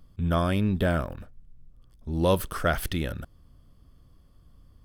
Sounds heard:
male speech and man speaking, speech, human voice